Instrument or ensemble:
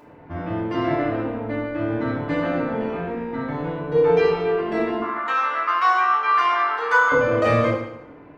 solo piano